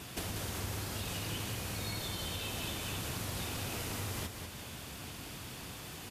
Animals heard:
Hermit Thrush, Red-eyed Vireo